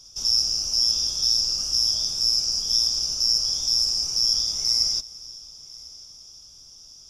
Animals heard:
Black-faced Antthrush, Hauxwell's Thrush, Piratic Flycatcher